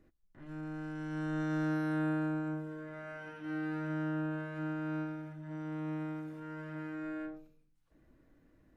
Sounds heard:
bowed string instrument, musical instrument, music